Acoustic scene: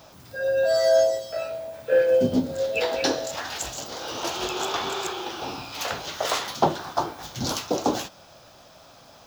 elevator